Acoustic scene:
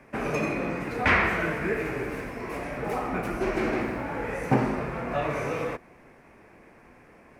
cafe